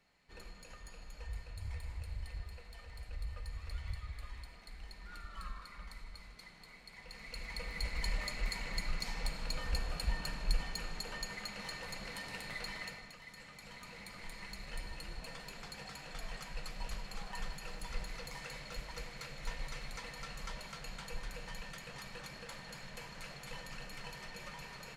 Binaural field-recording of neighbors banging pots and pans for independence elections. Everyday before 9N 2014 at 22:00. There is some undesired wind noise, so, not a high quality recording.
demostration, ambiance, barcelona, 9n, catalonia, binaural, soundman, okm-II, field-recording, city, zoom, h1, independence